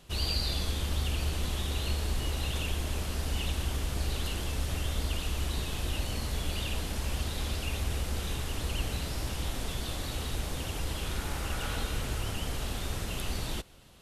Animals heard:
Eastern Wood-Pewee, Red-eyed Vireo